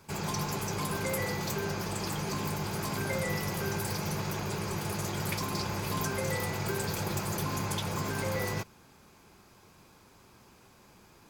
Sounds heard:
microwave, phone ringing, running water